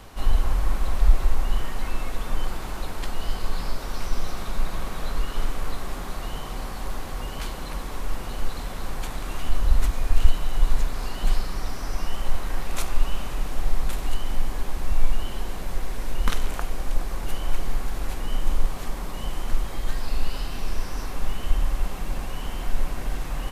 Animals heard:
Hermit Thrush, Northern Parula, Red Crossbill